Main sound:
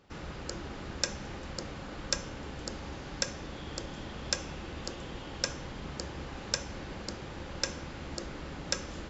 valve